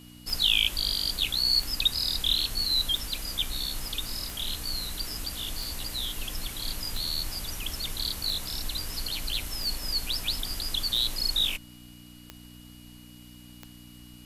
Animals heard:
Eurasian Skylark